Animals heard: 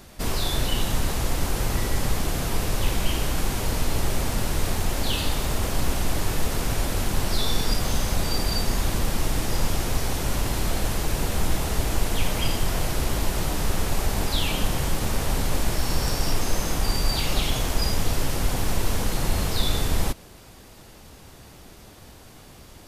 Black-throated Green Warbler, Blue-headed Vireo